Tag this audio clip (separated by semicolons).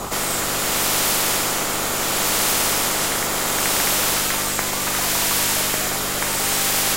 morse; Twente; tunning; radio; dare-28